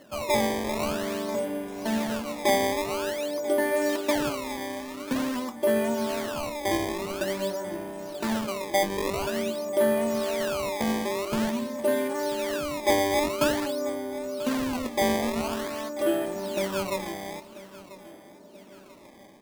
Veena Recording
A live recording of a student playing a veena during a high school variety show using cheep guitar pick-up, Countryman type 10 DI into a Allen & Heath iLive, recorded on a Tascam DR-40.
ethnic, India, instrument, live, music, recording, song, string, veena